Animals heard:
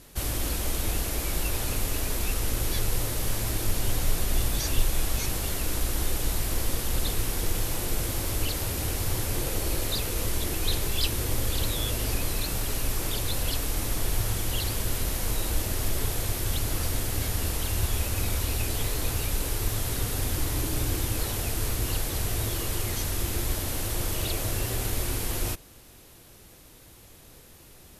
Chinese Hwamei, Hawaii Amakihi, House Finch